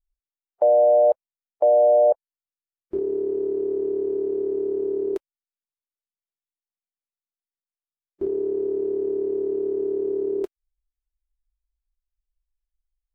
Clean phone tones
Phone sounds. Everything but the phone. Old style US dialtones and modulated ringbacks - modern dial tones and ringbacks - SIT tones - an outpulse sequence (reminds me of the one from Pink Floyd the Wall) - off the hook warning sound - UK style ringback - engaged line tones - all created on SoundForge 8's Frequency Modulator ... oh yeah and they're squeaky clean... no static or grounding hums.